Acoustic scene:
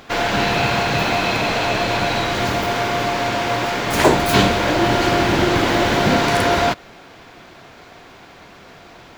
subway